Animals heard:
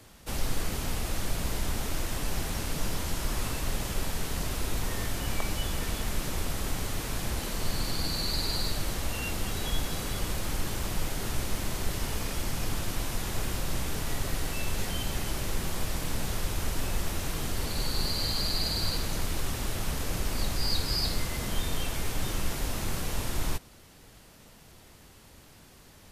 Black-throated Blue Warbler, Hermit Thrush, Pine Warbler